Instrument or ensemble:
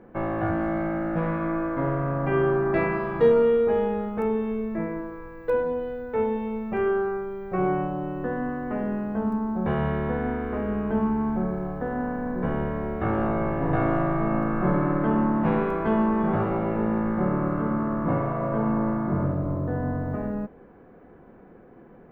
solo piano